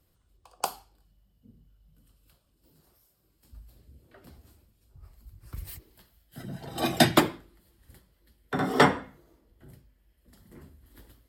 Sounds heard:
cutlery dishes, footsteps, light switch